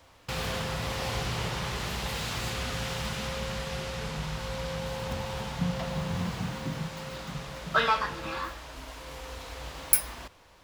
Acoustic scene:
elevator